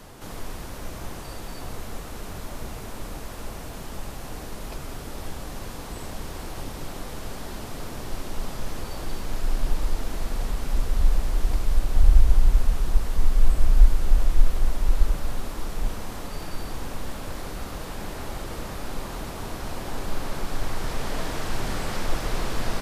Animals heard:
Black-throated Green Warbler, White-throated Sparrow